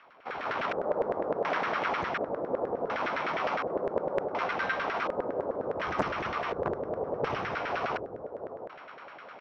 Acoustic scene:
street